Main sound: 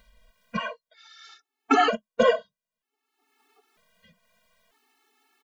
cough